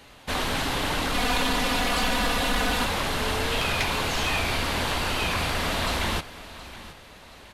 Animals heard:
Blue-gray Tanager, Brown Jay